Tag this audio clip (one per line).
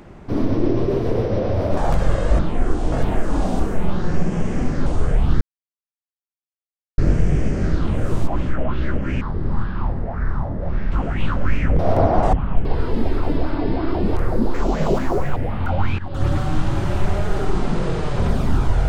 Background
dub
effect
FX
noise
special
step
Sweep
White